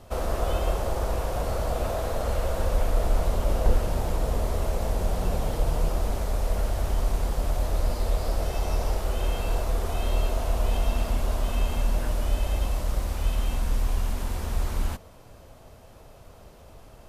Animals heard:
Eastern Wood pewee, Northern Parula, Red-breasted Nuthatch